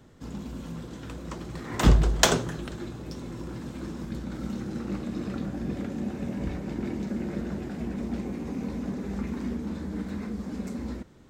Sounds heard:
microwave, window open close